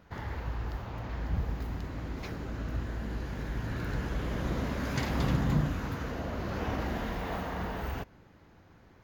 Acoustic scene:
street